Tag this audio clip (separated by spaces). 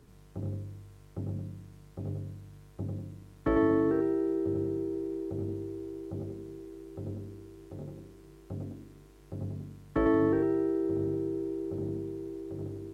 feelings mood emotion